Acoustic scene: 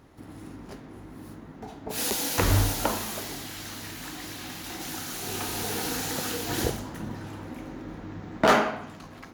restroom